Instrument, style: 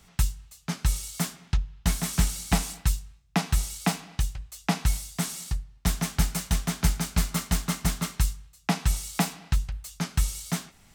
drum kit, afrobeat